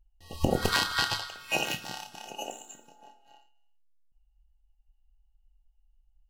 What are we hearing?
Noise reduction-like timbre with an initial attack and heavily processed decay tail before two further echoes. A further processed version of "Single Hit 1"